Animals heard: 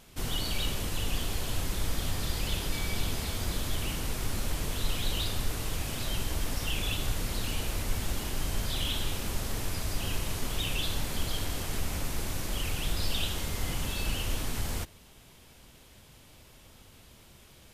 Ovenbird, Red-eyed Vireo